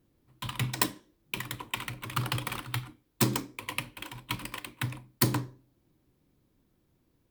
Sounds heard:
keyboard typing